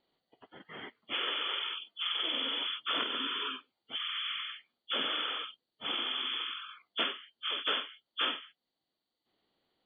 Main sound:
sniff